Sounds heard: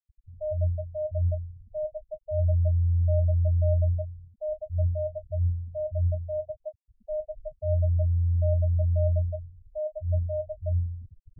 telephone, alarm